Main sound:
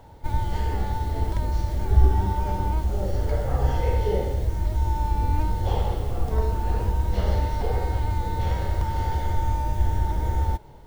mosquito